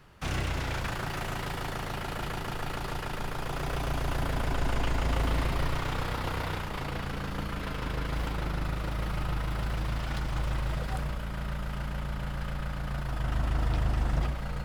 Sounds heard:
idling, truck, motor vehicle (road), vehicle, engine